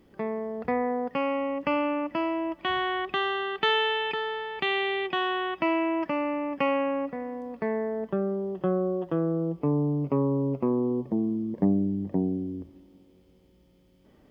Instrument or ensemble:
electric guitar